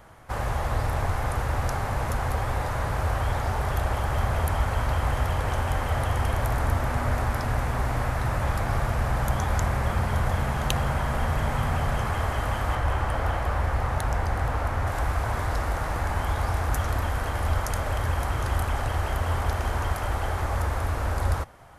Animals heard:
Northern Cardinal